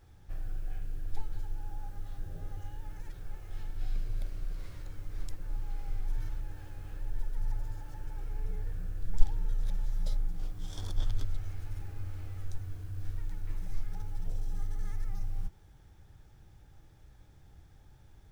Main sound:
mosquito